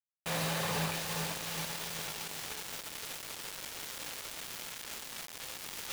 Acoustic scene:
restroom